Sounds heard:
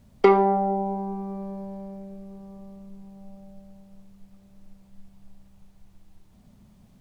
bowed string instrument, musical instrument, music